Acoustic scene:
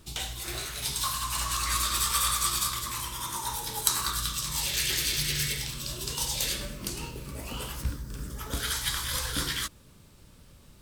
restroom